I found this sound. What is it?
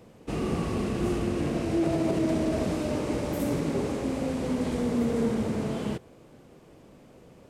Ambience and walla from a Medellin's metro station with frequent trains passing by Quad. Recorded with Zoom H3-VR.